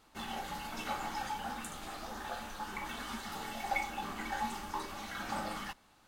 draining the tub
The sound of a bathtub being drained. Amplification and compression used.